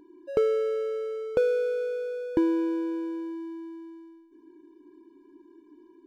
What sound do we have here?
4-tone chime WESTMINSTER
A simple and short 4-tone chime that sound like westminster.
bell, chime, ding, microphone, pa, ping, ring